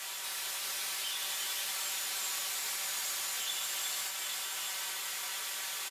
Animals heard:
Western Tanager, Yellow-rumped Warbler